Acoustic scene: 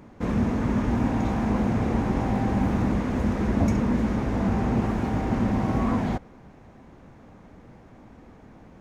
subway